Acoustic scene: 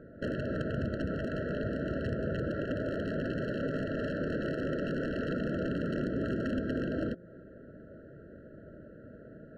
street